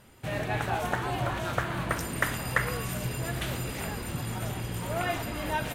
LS 34213 PH QuiapoWalk
Walking in Quiapo, Manila, Philippines. (binaural, please use headset for 3D effect).
I made this binaural audio recording while I was walking in a street of Quiapo (Manila, Philippines), going to the church where we can see the famous statue of the Black Nazareno. (The Black Nazareno is a Statue of Jesus Christ venerated by many Filipino people for its miraculous power)
At the beginning of the file, I’m walking in the street and you can hear many sellers around (very interesting soundscape according to me), and at the end of the recording, I’m arriving in the church where is located the Black Nazareno.
Recorded in January 2019 with an Olympus LS-3 and Soundman OKM I binaural microphones (version 2018).
Fade in/out and high pass filter at 80Hz -6dB/oct applied in Audacity.